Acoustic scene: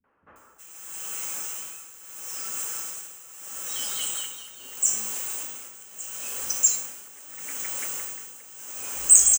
park